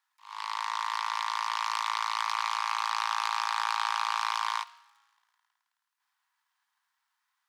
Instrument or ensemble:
accordion